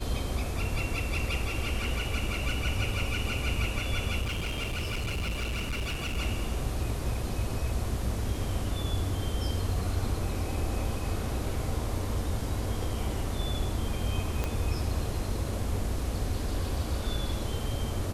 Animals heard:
Black-capped Chickadee, Northern Flicker, Tufted Titmouse